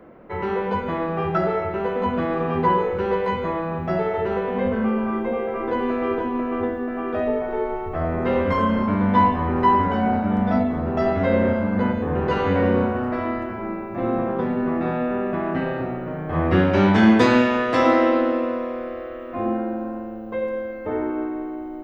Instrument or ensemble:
solo piano